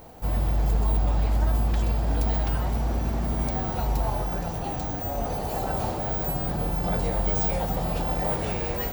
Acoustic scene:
bus